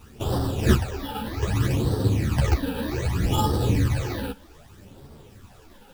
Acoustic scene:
elevator